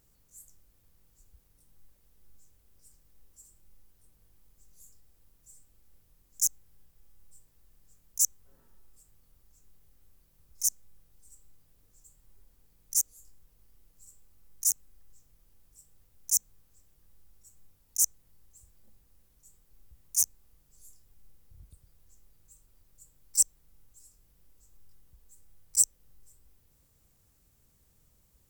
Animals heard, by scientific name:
Eupholidoptera garganica